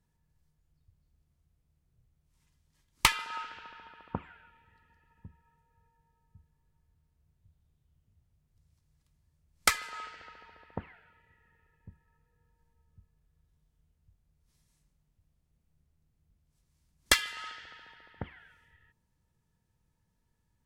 Pipe Echoes
Various claps, hits, sticks and stones recorded into the end of a 150m length of heavy plastic pipe that was ready to be laid down on my local beach. Recorded using a Zoom H2 - compiled an edited to remove additional noise. Could be useful for sound-effects or convolution reverb.
plastic, pipe, phase